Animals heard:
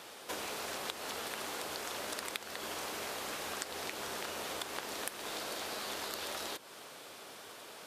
Ovenbird